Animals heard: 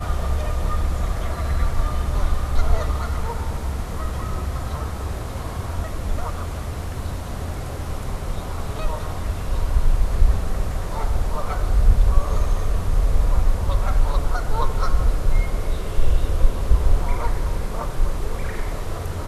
Canada Goose